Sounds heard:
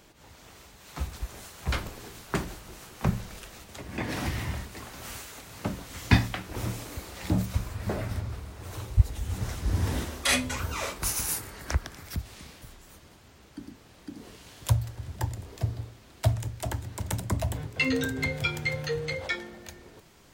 footsteps, keyboard typing, phone ringing